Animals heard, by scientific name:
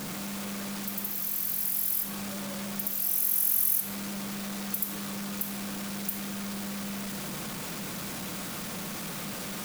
Orchelimum nigripes